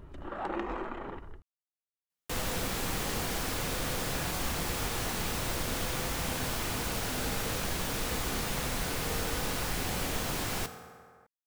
I found a busted-up See-N-Say in a thrift shop in LA. The trigger doesn't work, but the arrow spins just fine and makes a weird sound. Here are a bunch of them!
recorded on 28 July 2010 with a Zoom H4. No processing, no EQ, no nothing!